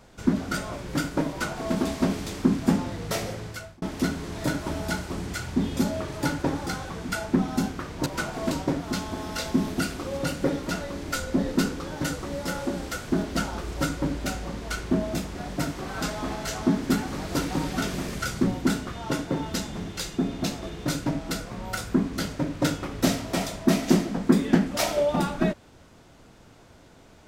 A loose jam (by whom I'm guessing are Indonesian laborers) in a temporary compound next to the Sungshan Train Station. Their music was loud & clear; coming from behind a tall corrugated metal wall. No people were visible. Raw.
2009, singing, field-recording, taiwan, city, walk, drumming, h2, taipei